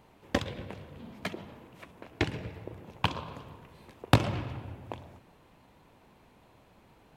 Basket ball on a concrete floor
Sounds recorded from a prision.
ball, basket, basketball, bounce, concrete, floor, play, prison